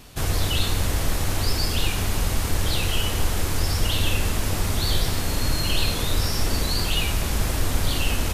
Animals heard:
Black-throated Green Warbler, Red-eyed Vireo